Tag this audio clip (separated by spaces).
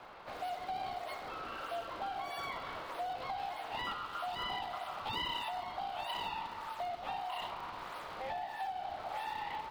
ambiance ambience ambient atmosphere bird bird-lake birds bird-sea birdsong crane crane-dance cranes field-recording flying general-noise nature Sounds soundscape spring wings